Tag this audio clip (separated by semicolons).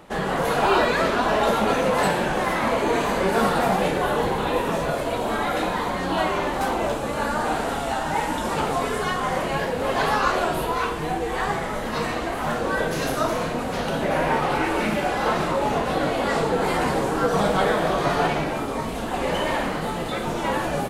ambience; field-recording; korea; seoul; voice